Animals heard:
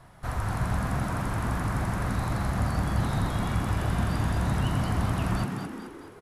Gray Catbird